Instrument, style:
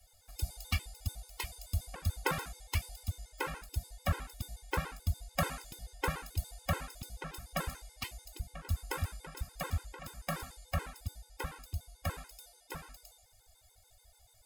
drum kit, rock